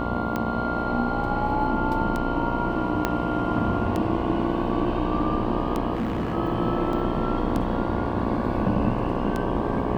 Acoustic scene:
subway